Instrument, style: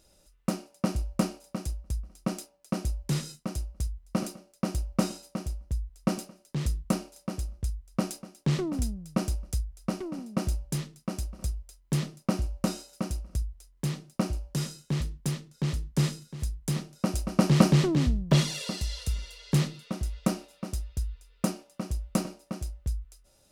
drum kit, middleeastern